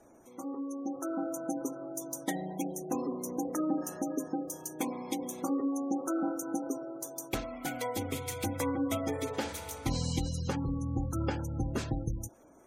Exploration Song
A happy and adventurous ambient world song with exotic use of different instruments.
Hifi, suitable for professional projects.